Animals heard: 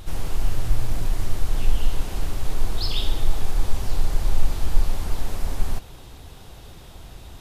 Blue-headed Vireo, Ovenbird